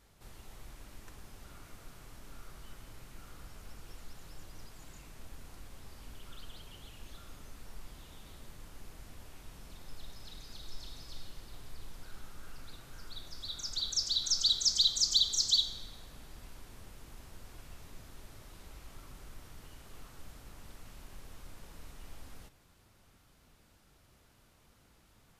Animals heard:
American Crow, Blackburnian Warbler, Ovenbird, Purple Finch, Red-eyed Vireo